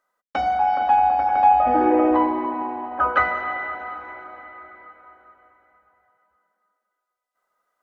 A small classical conclusion.
end, exclamation-mark, finish